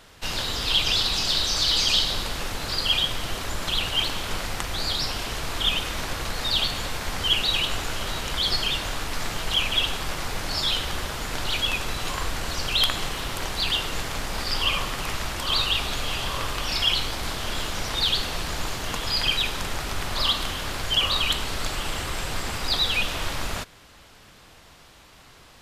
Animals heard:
Black-and-white Warbler, Blackburnian Warbler, Common Raven, Ovenbird, Red-eyed Vireo